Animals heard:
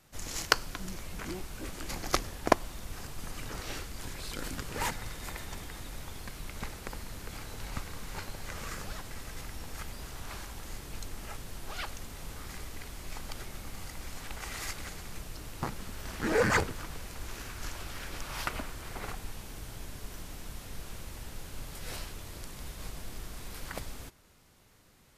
Winter Wren